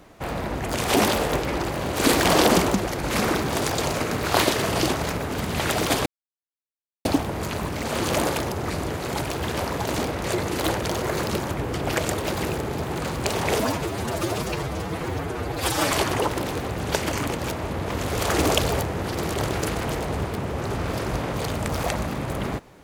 Entre La Passerelle du Bassin des Chalutiers et le quai de la médiathèque
Fin d'après midi de tempête, déambulation sur la passerelle du bassin des Chalutiers jusqu'au quai de la médiathèque de La Rochelle.
Des pas sur le pavé, puis sur la passerelle puis re pavé, de l'eau
Clapotis de la mer sur le quai en pierre
MixPré6II de Sound Device avec un couple de DPA 4021 dans une rycotte ORTF